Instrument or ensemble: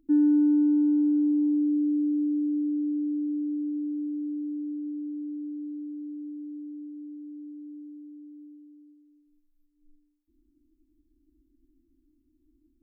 hand chimes